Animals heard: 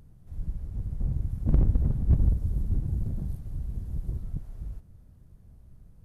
Canada Goose